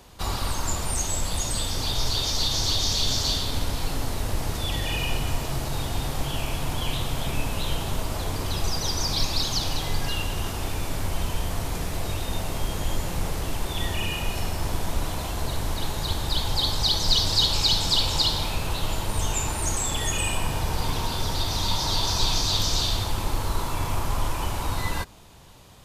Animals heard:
Black-capped Chickadee, Blackburnian Warbler, Chestnut-sided Warbler, Eastern Wood pewee, Ovenbird, Scarlet Tanager, Wood Thrush